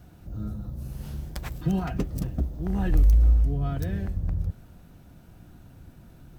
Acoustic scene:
car